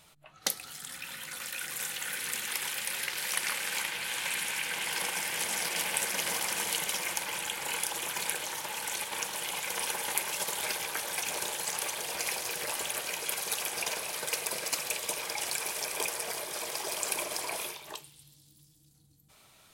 Recorded with a Zoom H4N in a Small House. An Interior Recording of a Sink Bowl being filled and emptied. Stereo Recording